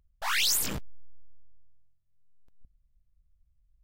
A warp or teleport.
adventure, effect, fairy, fantasy, game, game-sound, magic, magical, magician, rpg, sparkly, spell, teleport, video-game, wand, warlock, warp, witch, wizard